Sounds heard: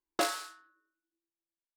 snare drum, drum, percussion, musical instrument, music